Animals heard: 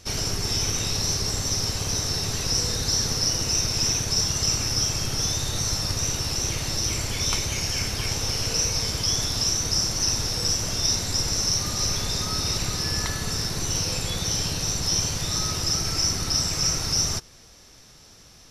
Black-throated Antbird, Cobalt-winged Parakeet, Piratic Flycatcher, Undulated Tinamou, White-winged Becard, unidentified bird